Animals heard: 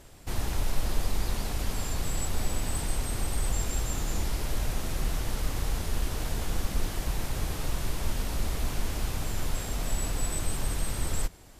Golden-crowned Kinglet, Yellow-rumped Warbler